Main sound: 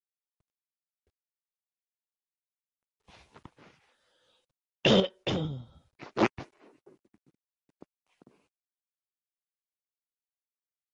cough